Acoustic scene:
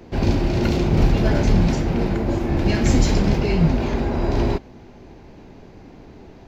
bus